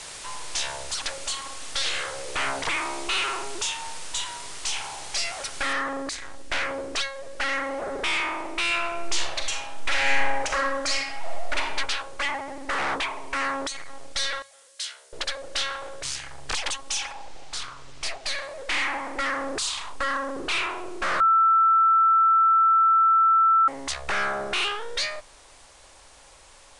Dirty string like pattern .
Analog, DIY, Modular, Pattern